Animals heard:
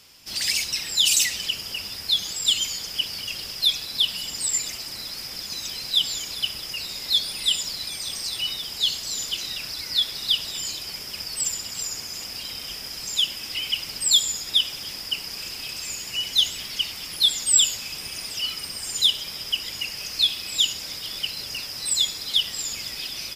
Southern Black-Flycatcher, White-browed Sparrow-Weaver